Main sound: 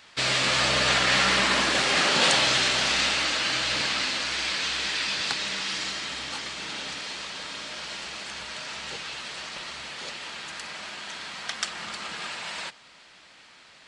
car